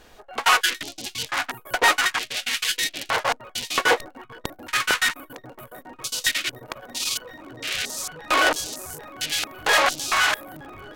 Glitch sound FX that intensify as time progresses.